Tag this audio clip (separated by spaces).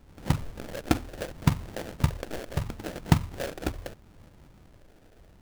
footstep step steps walk walking